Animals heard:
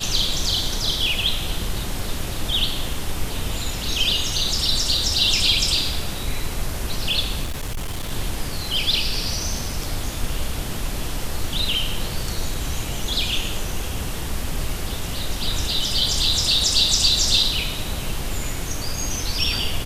Black-and-white Warbler, Black-throated Blue Warbler, Brown Creeper, Eastern Wood pewee, Ovenbird, Red-eyed Vireo